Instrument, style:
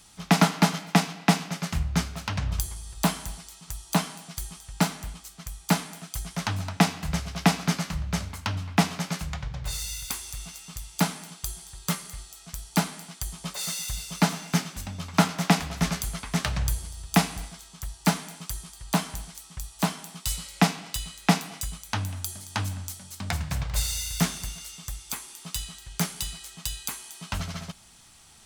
drum kit, rock